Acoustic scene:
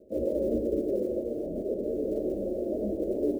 cafe